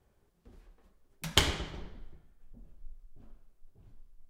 basement door closing.